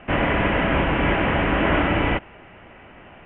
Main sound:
fan